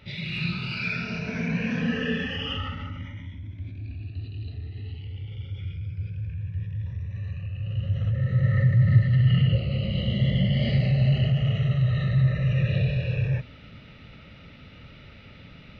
Intended for game creation: sounds of bigger and smaller spaceships and other noises very common in airless space.
How I made them:
Rubbing different things on different surfaces in front of 2 x AKG C1000S, then processing them with the free Kjearhus plugins and some guitaramp simulators.